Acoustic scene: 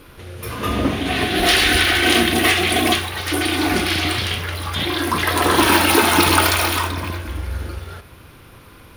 restroom